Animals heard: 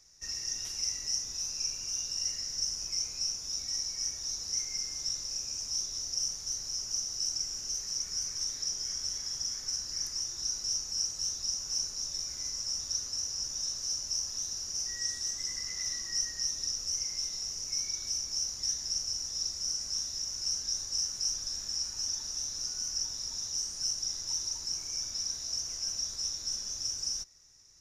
Black-faced Antthrush, Fasciated Antshrike, Hauxwell's Thrush, Mealy Parrot, Thrush-like Wren, unidentified bird